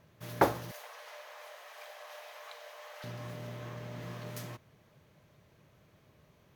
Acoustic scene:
kitchen